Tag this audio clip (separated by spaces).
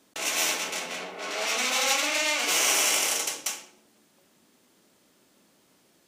creaking door open